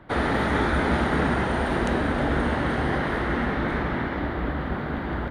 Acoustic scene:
street